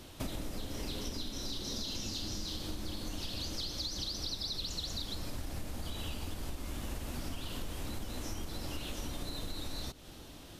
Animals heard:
Black-throated Blue Warbler, Chestnut-sided Warbler, Northern Parula, Ovenbird, Red-eyed Vireo